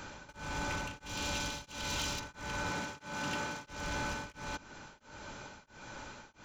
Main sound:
pump